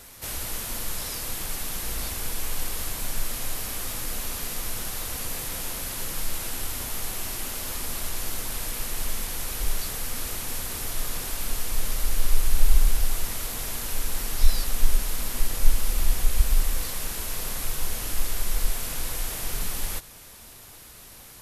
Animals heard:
Hawaii Amakihi